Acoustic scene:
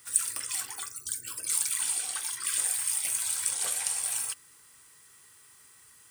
kitchen